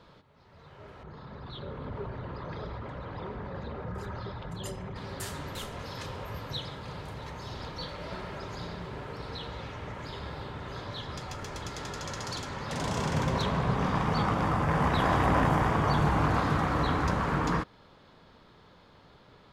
Berlin window atmo
Recorded from my open window with a NT1, location is Kreuzberg, Kottbusserbrücke.
There is a lot of birds, cars passing in the street, normal traffic.
atmo, berlin, birds, cars, outside, traffic